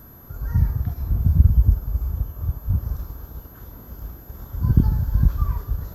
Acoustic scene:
park